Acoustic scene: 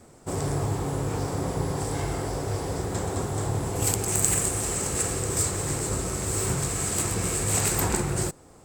elevator